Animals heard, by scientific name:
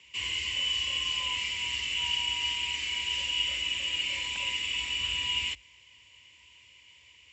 Boana lundii